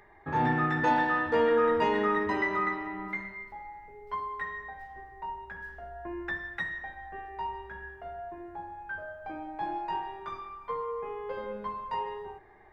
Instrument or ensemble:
solo piano